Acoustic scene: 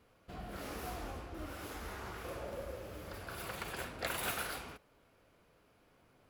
crowded indoor